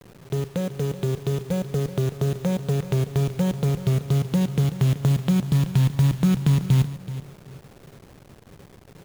ladder arp
Part of 7 sounds from Corona sound pack 01\2022. All sounds created using Novation Bass Station II, Roland System 1 and TC Electronics pedal chain.
Unfinished project that I don't have time for now, maybe someone else can love them, put them together with some sweet drums and cool fills, and most of all have a good time making music. <3